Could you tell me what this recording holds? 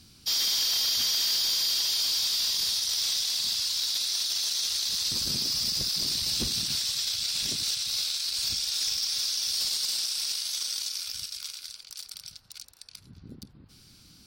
plastic rainstick 004
Sound of small metallic balls passing through a plastic rainstick.
fx, pal-de-pluja, palo-de-agua, palo-de-lluvia, percussi, percussion, pl, plastic, rain, rainstick, shaker, sound-effect, stic, stico